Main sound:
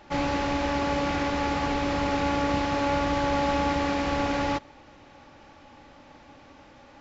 fan